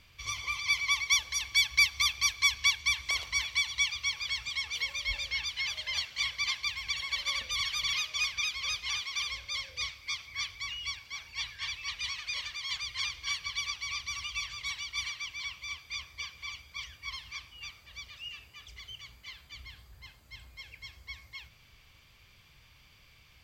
Brazilian bird - Gralha, recorded in Recanto da Saudade, in São Joaquim, Santa Catarina, Brasil.